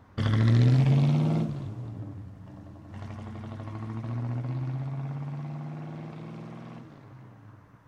Taken from location sound during the making of a short film.
Recorded on a Tascam DR40 with Audix F9 Condenser and Rode Windscreen.
This is a 1974 Camaro taking off in a rural road in central Chile.
Sound includes clapboard in the beginning.